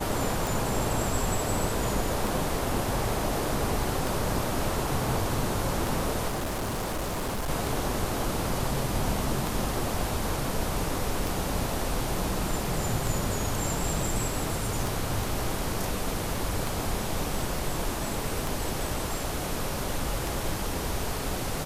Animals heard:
Golden-crowned Kinglet